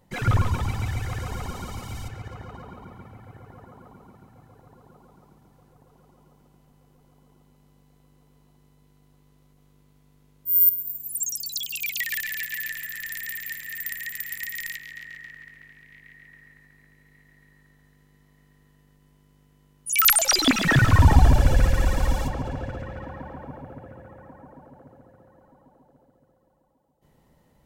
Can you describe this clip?
Roland JP8000 sound effect
A jp8000 sound effect